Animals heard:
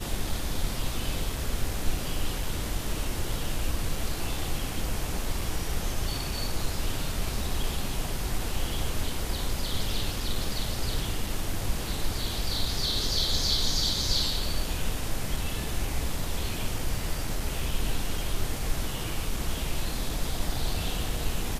Black-throated Green Warbler, Ovenbird, Red-eyed Vireo